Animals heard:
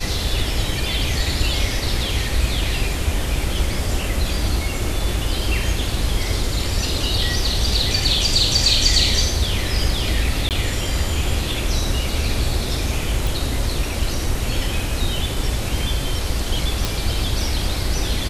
Gray Catbird, Northern Cardinal, Ovenbird